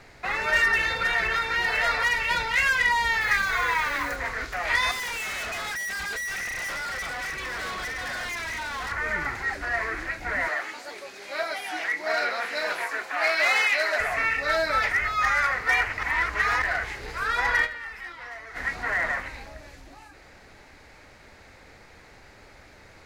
Portugese market traders
Noisy market traders competing for your attention